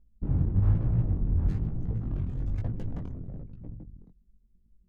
Explosion at a construction site
Recording: Tascam HD-P2 and BEYERDYNAMIC MCE82;
construction, explosion, site